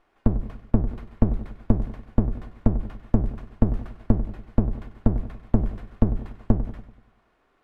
Drum Beat created & programed by me and slightly processed.Created with analog drum synthesizers with Buzz.